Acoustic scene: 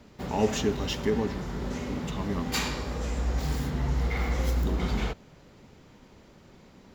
cafe